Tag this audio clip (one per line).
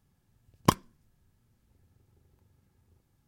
Popping
Opening
Lid